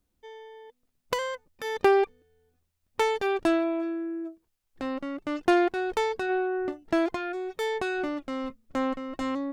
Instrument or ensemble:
acoustic guitar